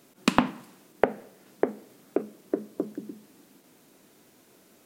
Bouncing Ball
The sound of a ball bouncing or hitting a wall.
sport, floor, bounce, fun, wall, ball